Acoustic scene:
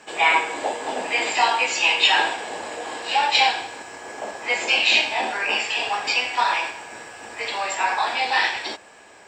subway